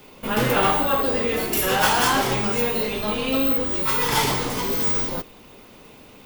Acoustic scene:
cafe